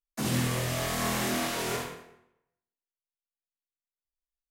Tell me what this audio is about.
Dub Wub-2
synthesized, digital-monster, dubstep, transformers, wub, roar, ableton-live, bass